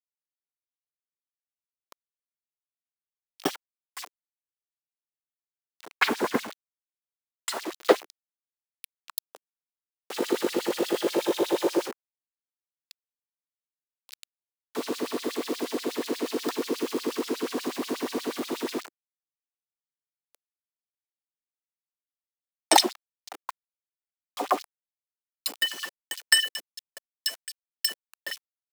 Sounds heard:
coffee machine, cutlery dishes